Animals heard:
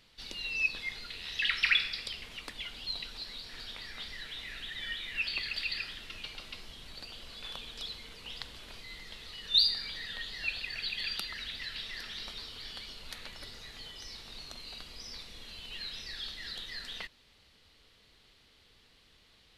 Apapane, Hawaii Amakihi, Iiwi, Northern Cardinal, Omao, Warbling White-eye